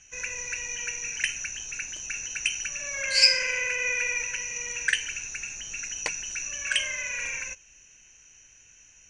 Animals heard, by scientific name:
Dendropsophus minutus, Leptodactylus podicipinus, Physalaemus albonotatus